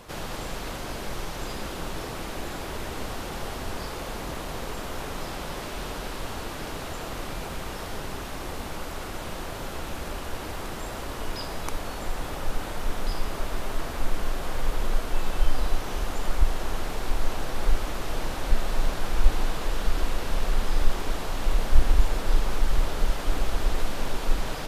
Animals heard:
Black-throated Blue Warbler, Hairy Woodpecker